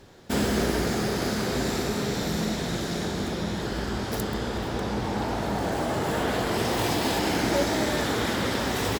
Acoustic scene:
street